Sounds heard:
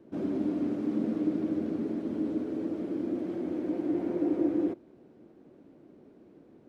wind